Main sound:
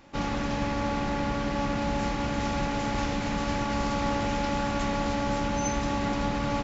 fan